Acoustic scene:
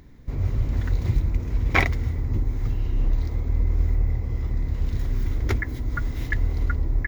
car